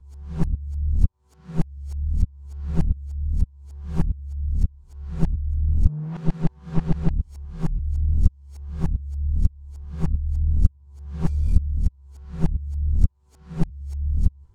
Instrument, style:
drum kit, rock